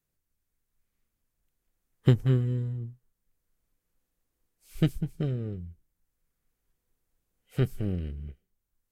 Voice Man mmh proud closed-mouth
Tadaa
Interjection, man happy and proud showing something. Closed mouth. Bass voice.
Recorded wiht Zoom H5
brag, bragging, closed, expression, happy, hum, human, male, man, mouth, proud, showing, vocal, voice